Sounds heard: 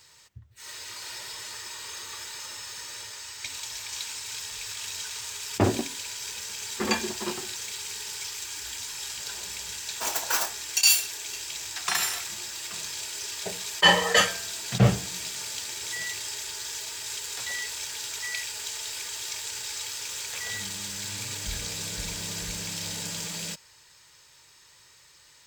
cutlery dishes, microwave, running water